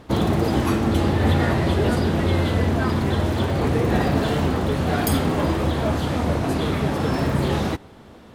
170717 Stockholm Nytorget F
General soundscape of the Nyrtorget in Stockholm/Sweden, a young and trendy little area with a small park and playground, lots of cafés, and full of young people and children playing and relaxing. It is a sunny afternoon and there is a large amount of pedestrian and some automobile traffic underway. At the end of the recording, a fierce altercation ensues between a number of seagulls about some morsel tossed onto the street from a nearby café... The recorder is situated at ear level on the sidewalk of the Skanegatan, facing into the center of the street, with the playground and park in the rear and some cafés in the front.
Recorded with a Zoom H2N. These are the FRONT channels of a 4ch surround recording. Mics set to 90° dispersion.
people, cars, urban, field-recording, street, cafe, surround, traffic, busy, city, Stockholm, ambience, park, seagulls, Europe, bicycles, Sweden, children